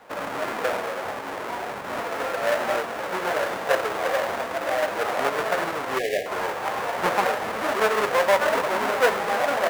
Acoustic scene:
crowded indoor